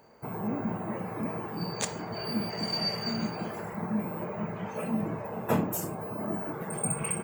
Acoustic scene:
bus